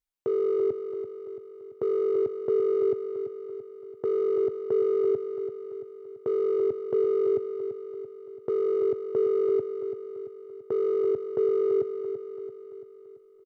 Phone Dialling
Mobile phone ringing sound, made in Sylenth
call, cell, dial, hold, mobile, notification, phone, ring, telephone, tone, vibrate